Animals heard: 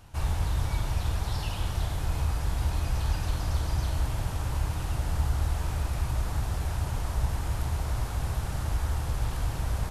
Red-eyed Vireo